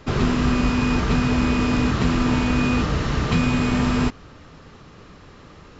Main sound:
slide rail